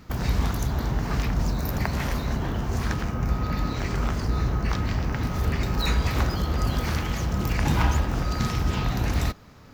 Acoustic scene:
park